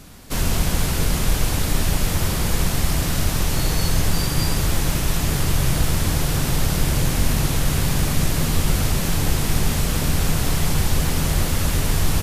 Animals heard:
Black-throated Green Warbler